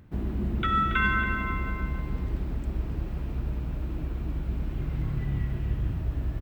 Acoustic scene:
car